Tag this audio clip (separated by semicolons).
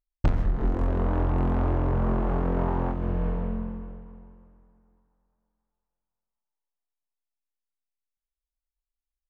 request; trombone; inception